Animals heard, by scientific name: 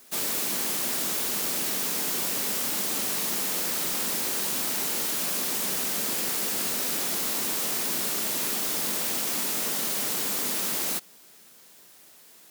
Isophya clara